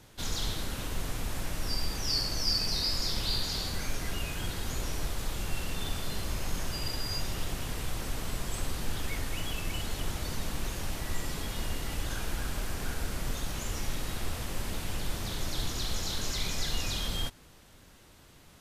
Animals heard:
American Crow, Black-capped Chickadee, Black-throated Green Warbler, Hermit Thrush, Louisiana Waterthrush, Ovenbird, Swainson's Thrush